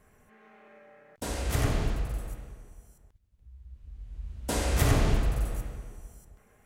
Impact Metal Texture
Metal and oxide impact.
Big crush of metal.
big, Impact, crushes, oxide, Metal, Smash, scrap